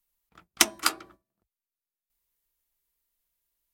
Projector Button Push
A button on a Kodak projector being pushed